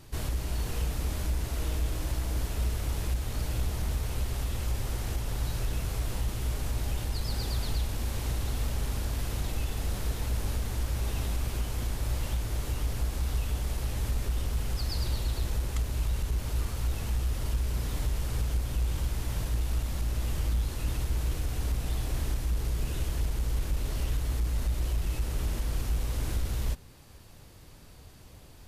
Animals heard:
American Goldfinch, Red-eyed Vireo